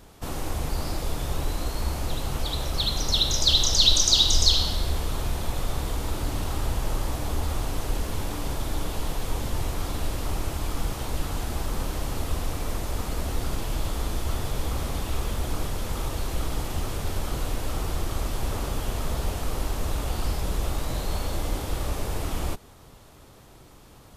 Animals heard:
Eastern Wood pewee, Ovenbird